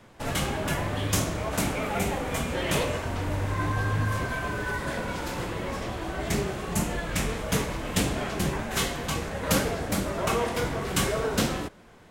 SimSon SanMiguel2017 014
Indoor market (mercato) in San Miguel del Allende, Mexico. Near a butcher's counter - he is hammering meat.
Market, Mexico